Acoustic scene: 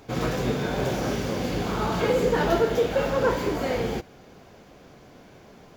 cafe